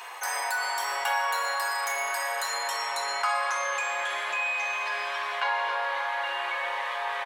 A polychord phase created in Bitwig using third party effects and plugins